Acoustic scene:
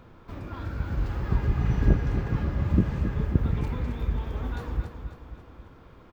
residential area